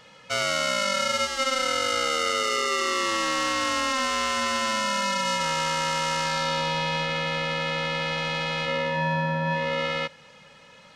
sound created for science fiction film. created with a minimoog.